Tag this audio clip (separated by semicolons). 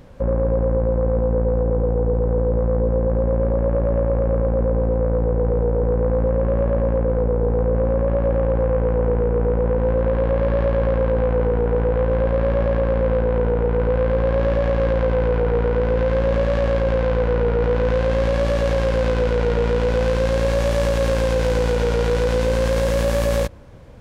Artificial; Machine; Ambience; Buzz; analog; drone; Industrial; resonating; Noise